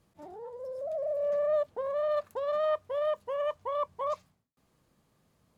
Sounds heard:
chicken and rooster, fowl, livestock and farm animals and working animals, animal